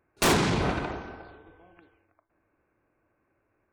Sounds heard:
explosion